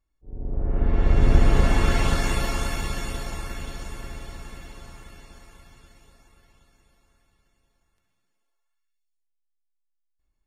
magic wand
nice soft hit from space
space, mystical, hit